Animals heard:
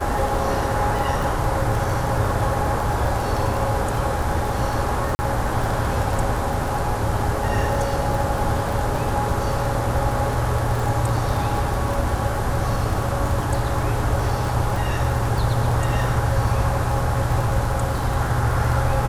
American Goldfinch, Blue Jay